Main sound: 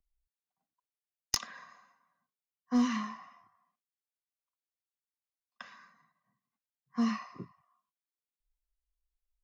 sigh